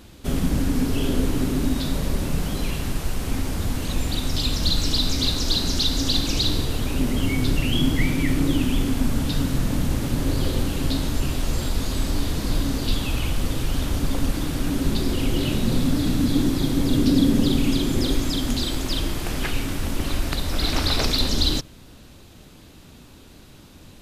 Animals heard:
Blackburnian Warbler, Ovenbird, Red-eyed Vireo, Rose-breasted Grosbeak